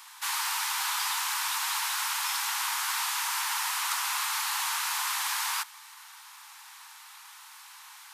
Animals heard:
Black-throated Green Warbler